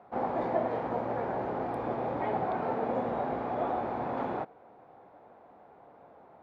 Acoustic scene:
subway station